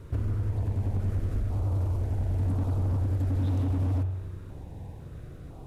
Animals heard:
Red-winged Blackbird